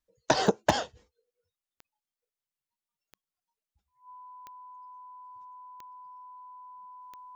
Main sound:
cough